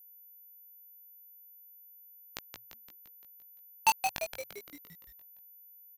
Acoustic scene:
residential area